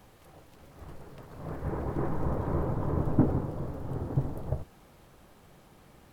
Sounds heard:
thunder, rain, water, thunderstorm